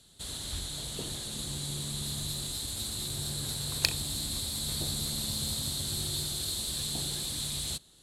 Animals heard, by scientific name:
Neocicada hieroglyphica